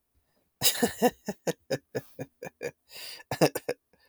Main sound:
laughter